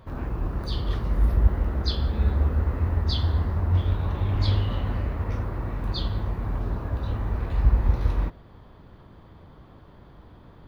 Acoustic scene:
residential area